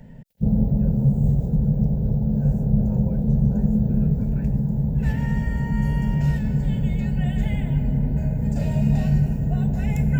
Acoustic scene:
car